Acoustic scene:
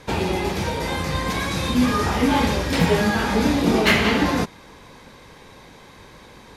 cafe